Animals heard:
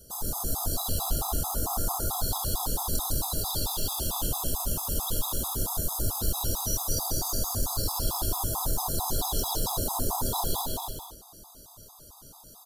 Black-throated Green Warbler, Ovenbird, Red-eyed Vireo, Scarlet Tanager, Veery